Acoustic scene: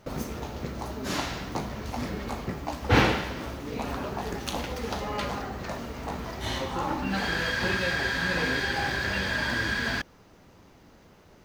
crowded indoor